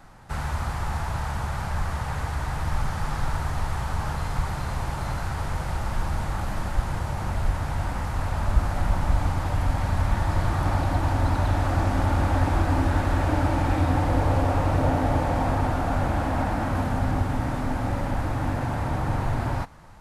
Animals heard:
Blue Jay, Common Yellowthroat